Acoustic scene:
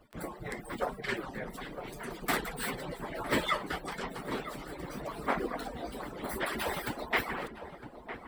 restaurant